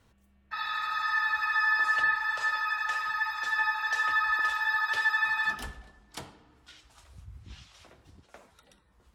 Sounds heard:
bell ringing, door open close, footsteps